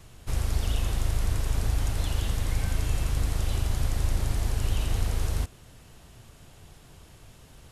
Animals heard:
Red-eyed Vireo